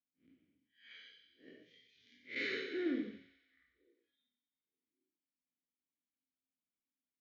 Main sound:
cough